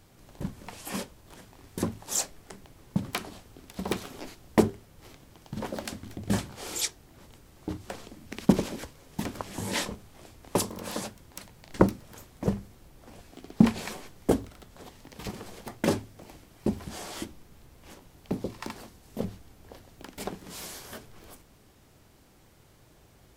wood 15b darkshoes shuffle
Shuffling on a wooden floor: dark shoes. Recorded with a ZOOM H2 in a basement of a house: a large wooden table placed on a carpet over concrete. Normalized with Audacity.
footstep, footsteps, step, steps